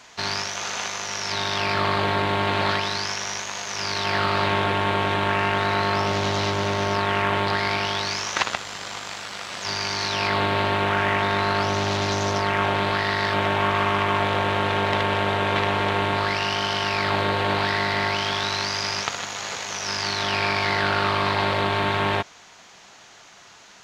Longwave Radio Tuning
A dual mono recording of a longwave tuner.
mono, noise, static, tuning, off-station, tuner, radio